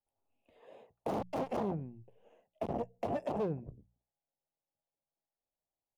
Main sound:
cough